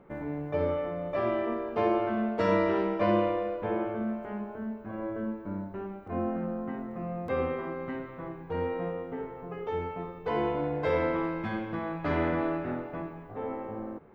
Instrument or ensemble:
solo piano